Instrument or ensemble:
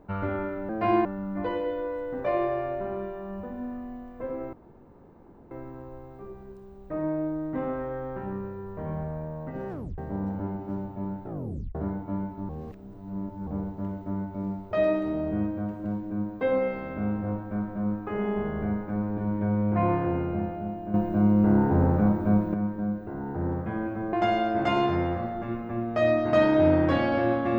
solo piano